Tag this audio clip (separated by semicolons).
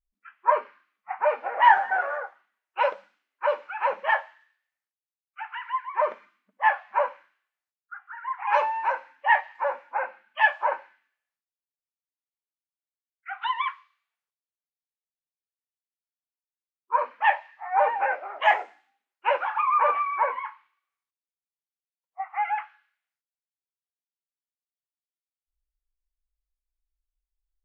annoying; barking-dog; canine; coyote; desert-night-sounds; field-recording; fight; loopable